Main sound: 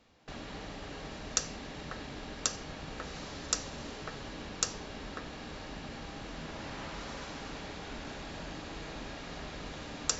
valve